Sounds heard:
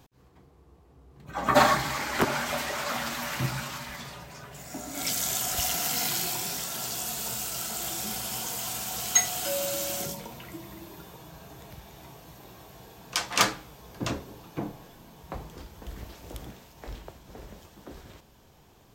bell ringing, door open close, footsteps, running water, toilet flushing